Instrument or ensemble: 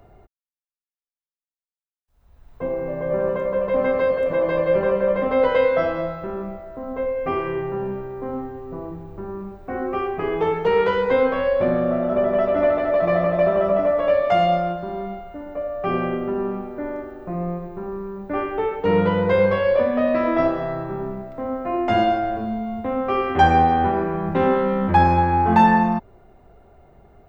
solo piano